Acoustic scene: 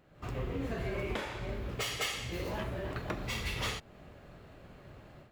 restaurant